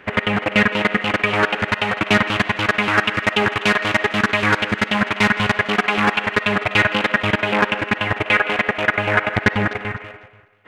gap filla
synth riff i created to "fill the gaps" in my hard trance track
synth, loop, hard, trance, processed